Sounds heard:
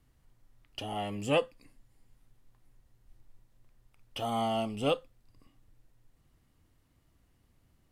male speech and man speaking, speech, human voice